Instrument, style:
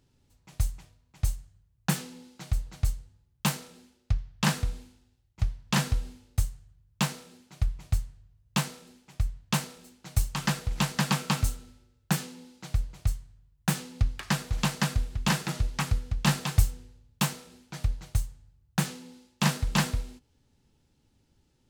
drum kit, hiphop